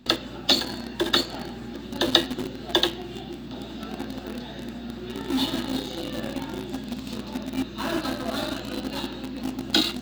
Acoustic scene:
cafe